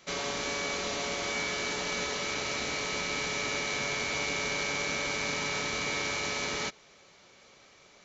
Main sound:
pump